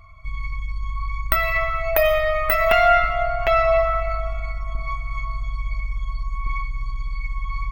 I made this track with lmms. Its a little horror and scary. Just listen and decide if you like it or not... You dont have to credit. Write in the comments for what you used it!